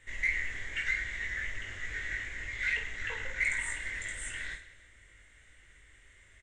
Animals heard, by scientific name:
Boana bischoffi, Boana faber, Boana prasina, Sphaenorhynchus surdus